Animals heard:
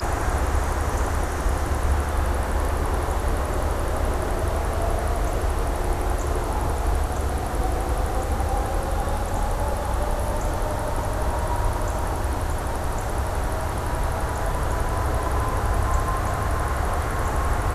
Northern Cardinal